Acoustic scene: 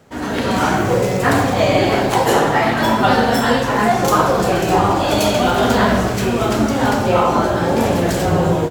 cafe